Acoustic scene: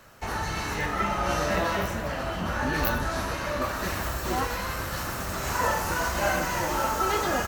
cafe